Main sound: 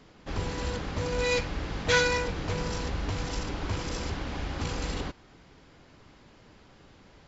slide rail